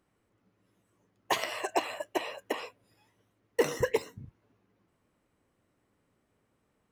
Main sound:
cough